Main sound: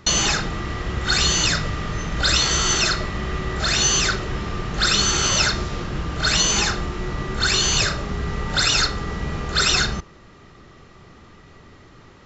slide rail